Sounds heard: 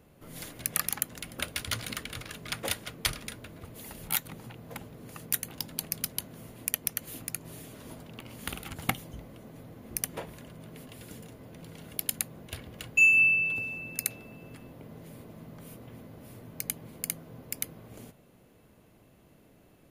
keyboard typing, phone ringing